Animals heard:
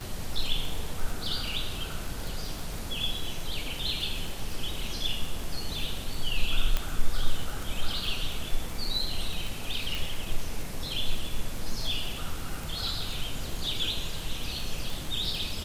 American Crow, Red-eyed Vireo